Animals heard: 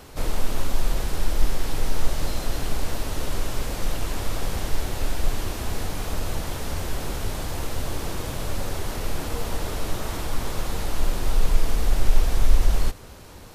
Black-throated Green Warbler